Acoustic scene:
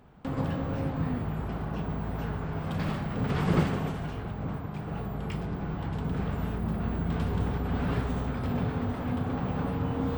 bus